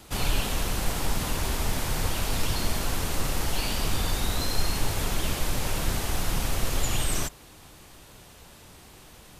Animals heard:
Blackburnian Warbler, Eastern Wood pewee, Red-eyed Vireo